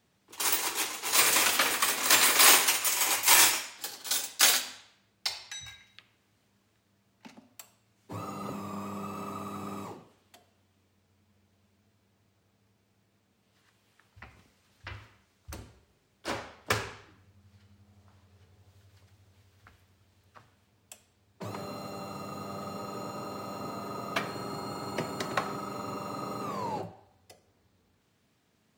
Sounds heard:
coffee machine, cutlery dishes, footsteps, window open close